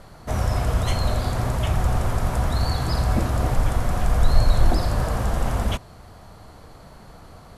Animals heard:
Common Grackle, Eastern Phoebe